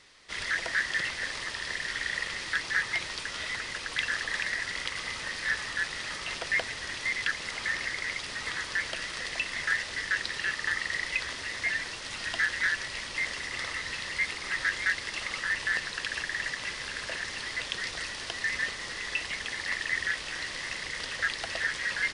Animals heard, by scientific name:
Boana bischoffi